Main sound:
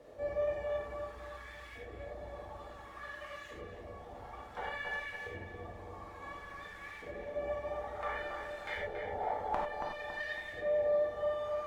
mosquito